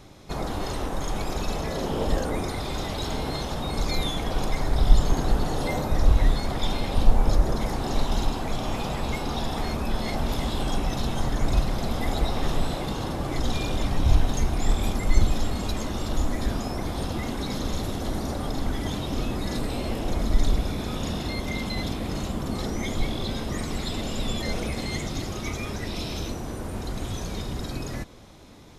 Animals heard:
Blue Jay, unidentified bird